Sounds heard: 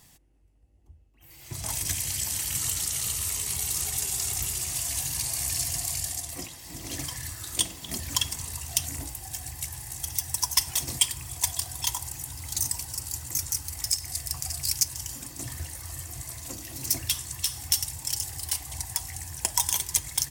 cutlery dishes, running water